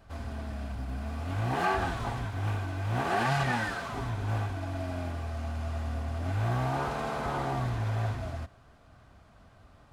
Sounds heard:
vehicle